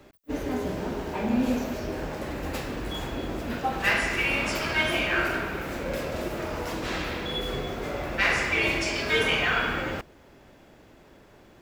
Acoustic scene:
subway station